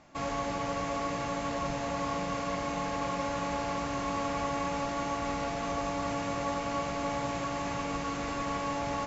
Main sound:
fan